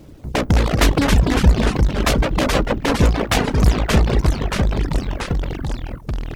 pbriddim mgreel
Formatted for the Make Noise Morphagene.
This reel consists of a spliced drum beat. The final splice is the whole loop without any splices.
Modular drums through Quad Plague Bearer.
morphagene, drum-loop, mgreel